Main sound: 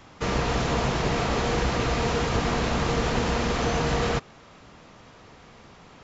fan